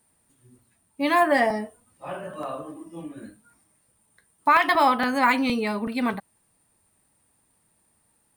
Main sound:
throat clearing